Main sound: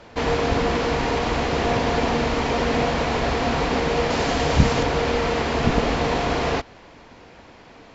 fan